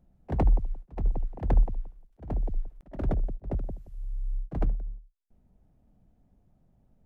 SPS 1 Machinedrum processed bz Eventide H3000 DS/E
eventide, percussion, drum, machinedrum